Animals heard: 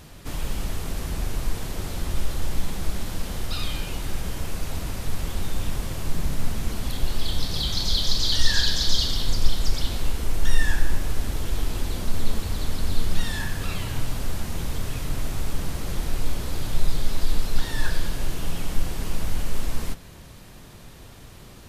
Blue Jay, Ovenbird, Yellow-bellied Sapsucker